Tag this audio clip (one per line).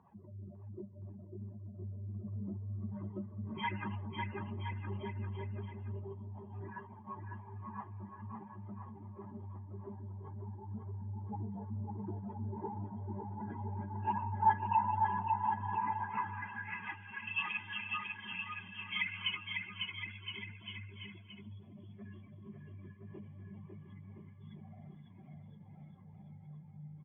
bubble
factory
noise